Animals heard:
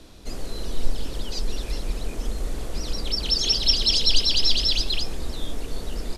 Eurasian Skylark, Hawaii Amakihi